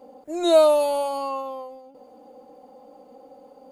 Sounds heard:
male speech and man speaking, speech, human voice